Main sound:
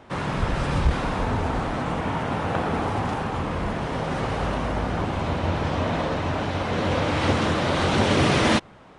car